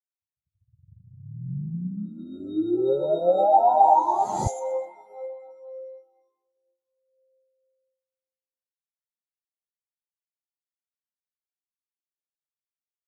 Trailer hit 7
Cinema FX
What you hear is an alto saxophone with some other sounds processed in Logic.
boom, cinema, design, effect, effects, film, fx, garage, hits, sound, woosh